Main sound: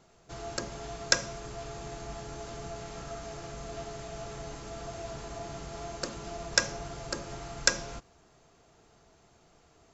valve